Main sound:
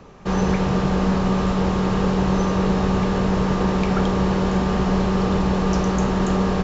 pump